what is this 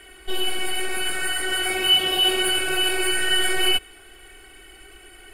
far 2 imeasurable
Follow the sound and you come at the beginning of the universe.
Made with Grain Science app, edited with WavePad.